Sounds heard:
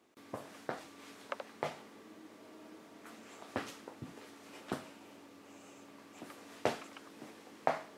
walk and footsteps